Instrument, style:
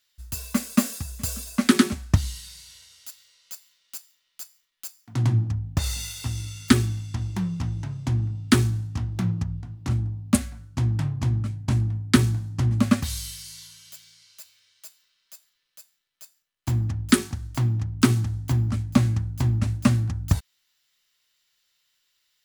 drum kit, pop